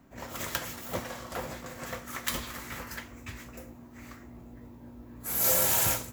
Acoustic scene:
kitchen